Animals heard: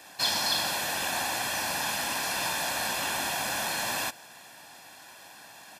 Ovenbird, Red-eyed Vireo